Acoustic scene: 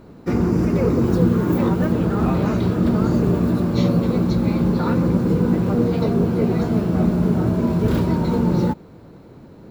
subway